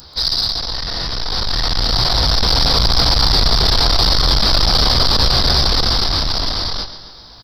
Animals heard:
Blue Jay, Pine Warbler